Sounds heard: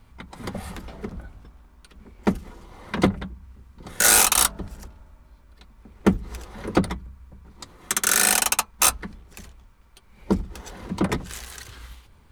motor vehicle (road), vehicle